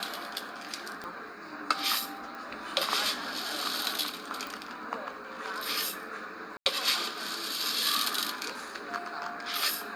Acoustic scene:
cafe